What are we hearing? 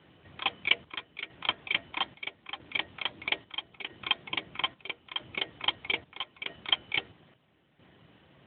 the ticking of an old alarm clock, recorded in the middle of the night
clock, alarm-clock, ticking